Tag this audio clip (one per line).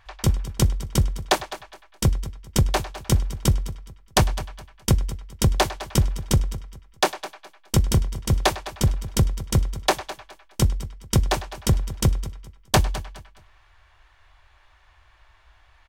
beat
beats
drum-loop
drums
hip
hiphop
hop
loop
loops
rap